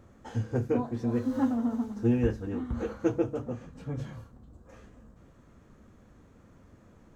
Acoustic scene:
elevator